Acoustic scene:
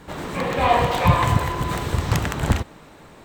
subway station